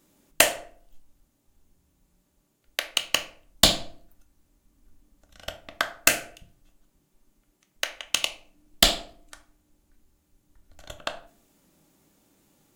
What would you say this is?
open closing bottle
Open and closing a plastic bottle with a clicking lid. Recorded with AT4021 mics into a modified Marantz PMD661.
bottle, plastic, click, foley, snap